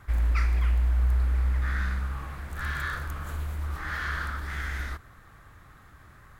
This recording was one of the first I did, using the Soundman OKM II and the TCD-D7 portable DAT recorder, way back in August 1994 in Kenmore, Scotland.
It seems, there were more crows about then. A car is heard in the background.
crows, binaural